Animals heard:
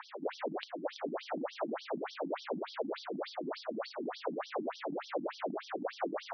Ovenbird